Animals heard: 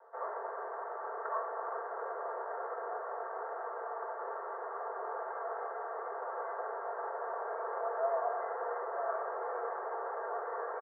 Bananaquit, Rufous-collared Sparrow